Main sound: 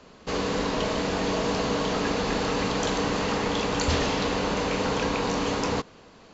pump